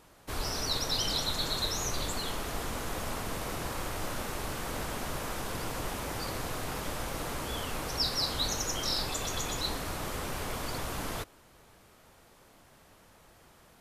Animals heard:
Dusky Flycatcher, Fox Sparrow